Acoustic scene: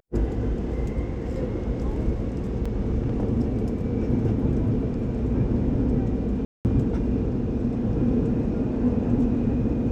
subway